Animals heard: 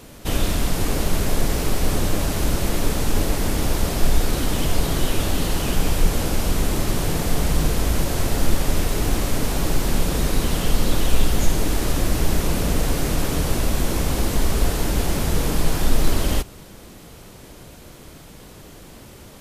Purple Finch